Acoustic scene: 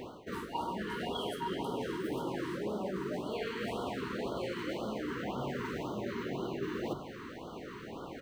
subway station